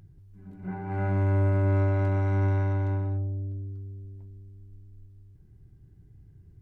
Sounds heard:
bowed string instrument, musical instrument, music